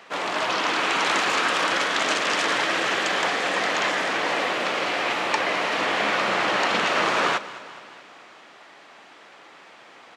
Ambiente - maquinaria cantera
machines on a quarry
MONO reccorded with Sennheiser 416
machine, quarry, quarry-machine, stone